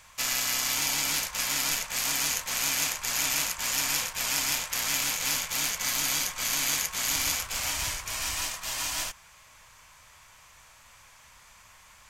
Recording of an electric toothbrush on multiple settings: fast, slow, pulse.
Done with an H2
buzz, can-opener, grinding, machine, mechanical, motor, toothbrush